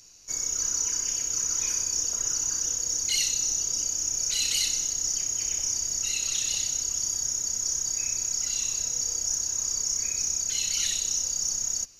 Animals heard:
Black-faced Antthrush, Buff-breasted Wren, Cobalt-winged Parakeet, Gray-cowled Wood-Rail, Gray-fronted Dove, Ringed Woodpecker, Thrush-like Wren, unidentified bird